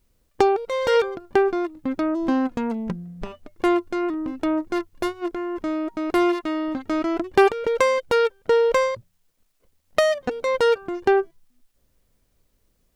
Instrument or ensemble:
acoustic guitar